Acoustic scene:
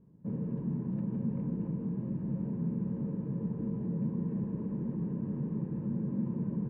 car